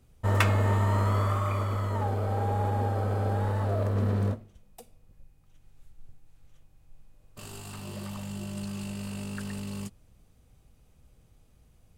kávovar čištění
clean, cleaning, coffee, coffee-machine, machine